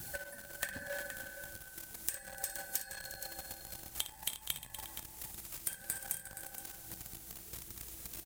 stainless steel pole beating